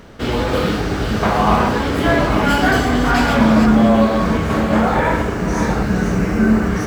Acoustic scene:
restaurant